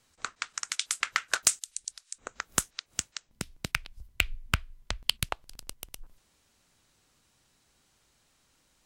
knuckle cracks
Various hand,fingers,back and foot cracks.
knuckles, cracking, knuckle-cracking